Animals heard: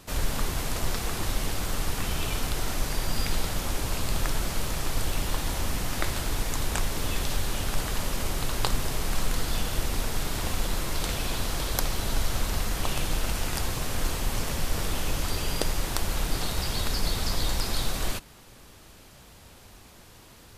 Black-throated Green Warbler, Ovenbird, Red-eyed Vireo